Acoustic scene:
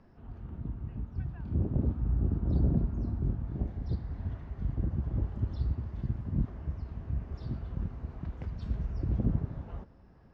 park